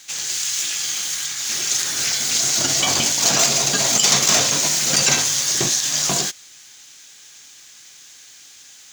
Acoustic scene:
kitchen